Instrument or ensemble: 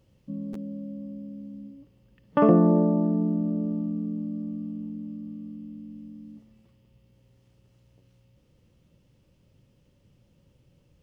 electric guitar